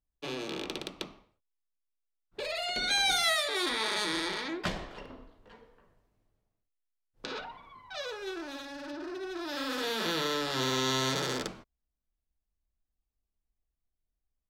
Old Door
Sounds from an old creaky door.
closing, creak, creaking, creaky, door, hinge, hinges, squeak, squeaking, squeaky